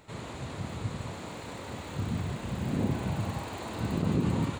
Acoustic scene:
street